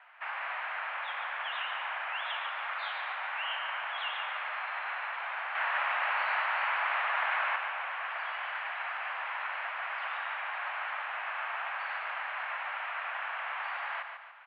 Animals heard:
Blue-headed Vireo, Scarlet Tanager, Winter Wren